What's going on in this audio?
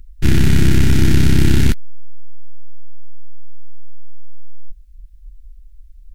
A retro fart that I made for a game that I'm making for the GBJam, Guac-a-mole.